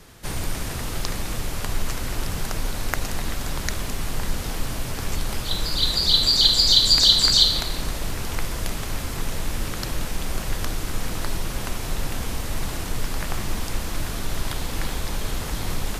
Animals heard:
Ovenbird, Red Squirrel